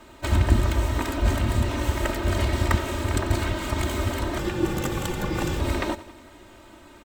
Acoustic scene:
subway station